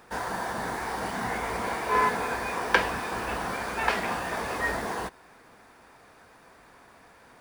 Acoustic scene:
street